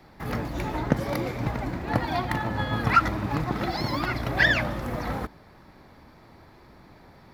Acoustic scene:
park